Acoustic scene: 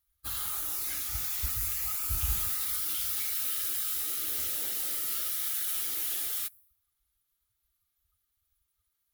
restroom